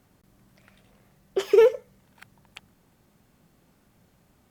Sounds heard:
chuckle and chortle, laughter, human voice